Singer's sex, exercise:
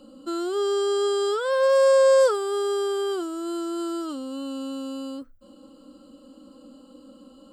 female, arpeggios